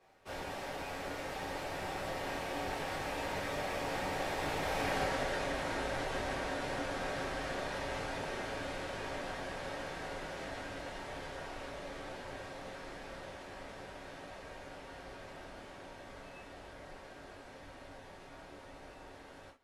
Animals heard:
unidentified bird